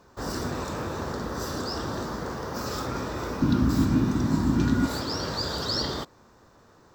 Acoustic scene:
park